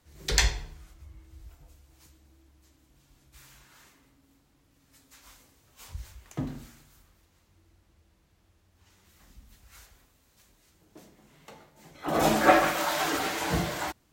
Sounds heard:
footsteps, toilet flushing